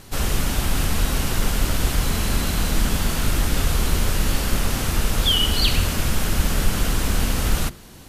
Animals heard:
Blue-headed Vireo, Winter Wren